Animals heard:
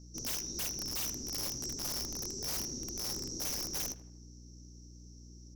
Amazonian Motmot, Great Antshrike, Piratic Flycatcher, White-winged Becard